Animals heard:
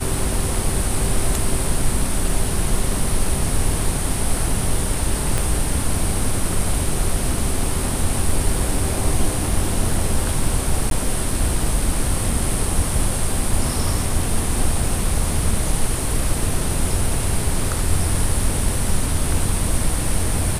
Unknown Mammal